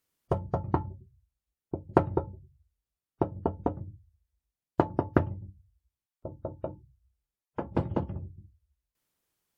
2022-01-14-rec-inside-knock-glass-door
I left my phone inside a wooden cupboard and tried to call it back outside by knocking on a glass door. Did it listen? It’s a secret.
Recorded with Redmi Note 5 phone, denoised and filtered bogus sub bass in Audacity.
insistence, knocking, cupboard, wood, knock, door, glass